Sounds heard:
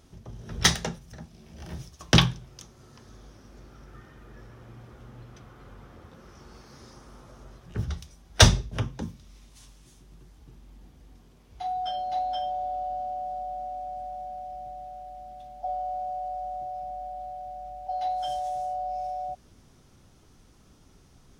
bell ringing, window open close